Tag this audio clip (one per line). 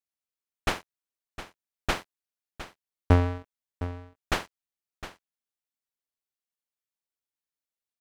90
90bpm
beat
cheap
drums
electronic
keyboard
loop
machine
slow
toy
waltz